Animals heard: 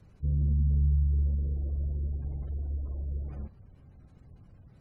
Red-eyed Vireo